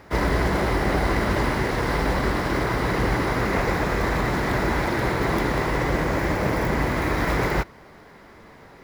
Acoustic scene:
park